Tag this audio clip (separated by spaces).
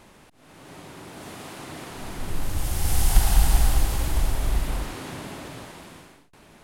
alert call cell cellphone message mobile phone ring UEM